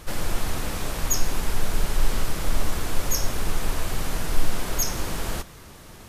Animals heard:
Red Squirrel